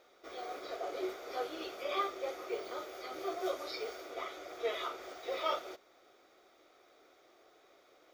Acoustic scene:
bus